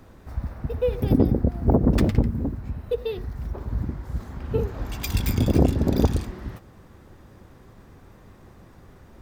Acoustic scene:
residential area